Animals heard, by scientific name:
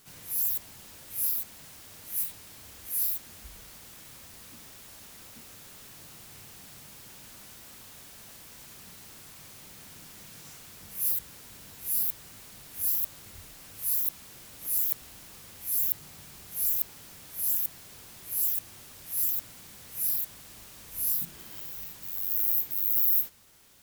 Antaxius kraussii